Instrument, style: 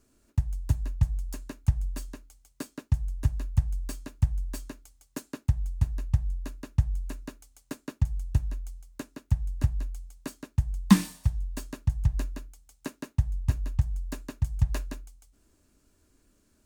drum kit, afrobeat